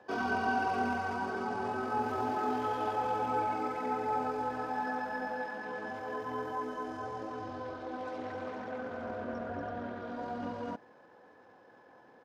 relaxation music #15
Relaxation Music for multiple purposes created by using a synthesizer and recorded with Magix studio.
Like it?
meditative, peacefull, relaxation, relaxing, soothing